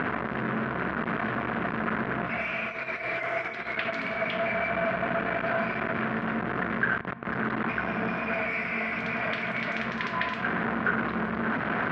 Water Faucet 2
hygiene, dental, cleaning, water